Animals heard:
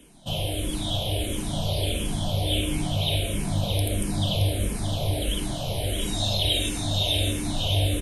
Blue Jay, Red-eyed Vireo, Scarlet Tanager